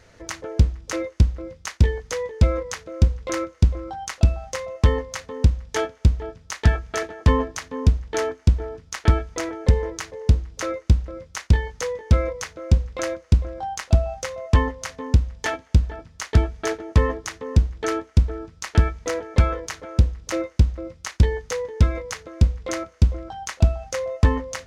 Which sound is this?
Stop drugs music
This music was created to help people suffering from drug addiction
atmosphere, background, banana, hiphop, instrumental, music, sample, sound, soundscape, stereo